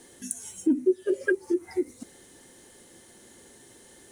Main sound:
laughter